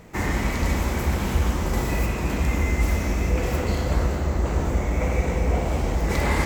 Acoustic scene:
subway station